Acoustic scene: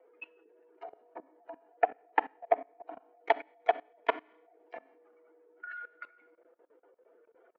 kitchen